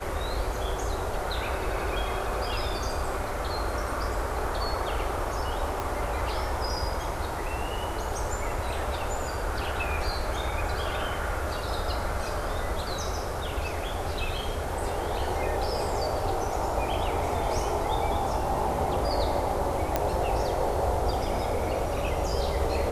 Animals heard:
Gray Catbird, unidentified bird